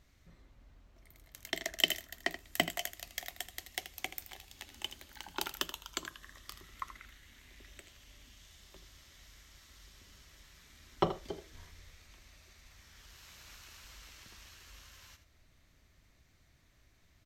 Pouring Nalu in a glass with ice